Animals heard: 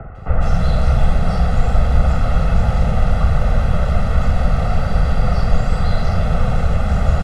Orange-billed Nightingale-Thrush